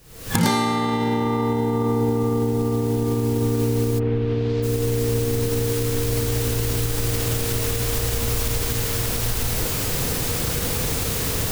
yamaha Bb6
More chords recorded with Behringer B1 mic through UBBO2 in my noisy "dining room". File name indicates pitch and chord.
yamaha, chord, multisample, major, guitar, acoustic